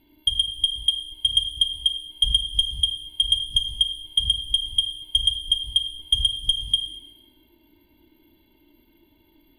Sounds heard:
alarm